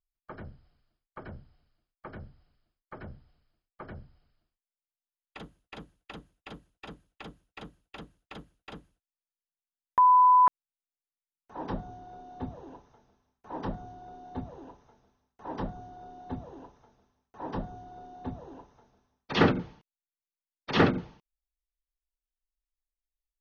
I have used 4 of my edited printer sounds (eps002,005,006 and 011) to create the sound of a robot walking at various paces
Speed of takes:
1: normal
2: 10% faster
3: 20% faster
4: 50% faster
5: 100% faster
6: 10% slower
7: 20% slower
8: 50% slower
Made in Audacity.